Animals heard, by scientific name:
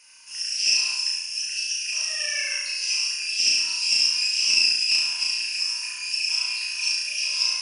Dendropsophus minutus, Dendropsophus nanus, Leptodactylus podicipinus, Physalaemus albonotatus, Scinax fuscovarius